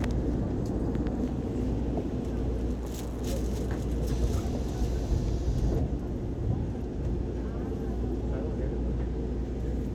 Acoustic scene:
subway